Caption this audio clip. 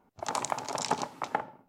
dice24shuffle
Dice sounds I made for my new game.
dice, roll, shuffle, rolling, stones, die